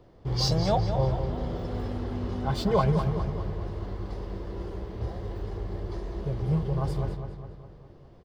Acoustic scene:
car